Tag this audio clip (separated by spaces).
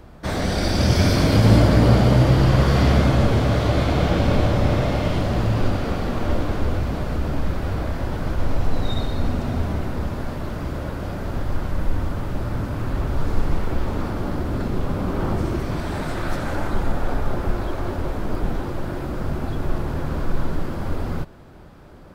ambient heavy highheels hiheel jabbering outdoors traffic